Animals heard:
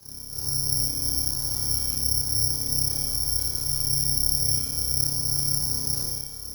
Eastern Towhee